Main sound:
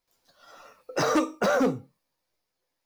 cough